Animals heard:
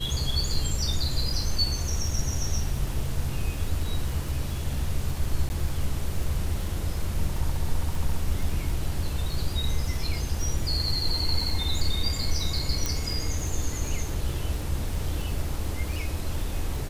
American Robin, Downy Woodpecker, Hermit Thrush, Pileated Woodpecker, Winter Wren